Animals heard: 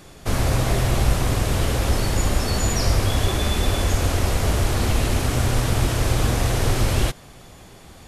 Song Sparrow